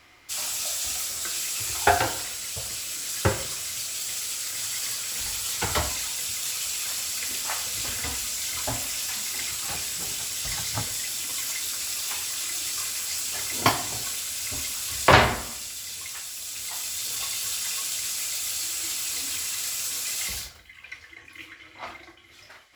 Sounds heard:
cutlery dishes, running water, wardrobe drawer open close